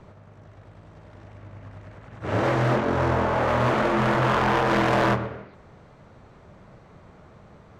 Top Fuel Burn Out 1 - Santa Pod (B)
Recorded using a Sony PCM-D50 at Santa Pod raceway in the UK.